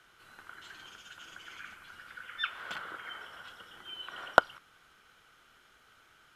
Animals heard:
Apapane, Iiwi, Red-billed Leiothrix